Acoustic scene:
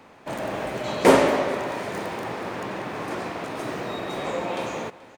subway station